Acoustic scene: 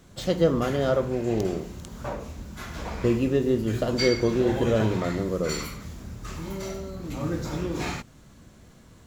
crowded indoor